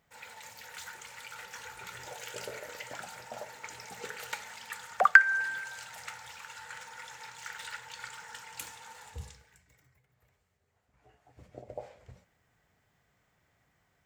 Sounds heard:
footsteps, phone ringing, running water